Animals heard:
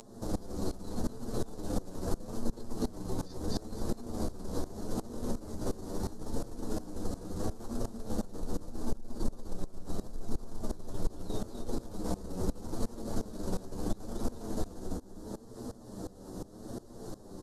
Eurasian Skylark, Hawaii Amakihi